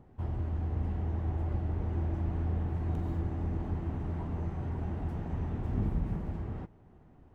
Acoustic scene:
bus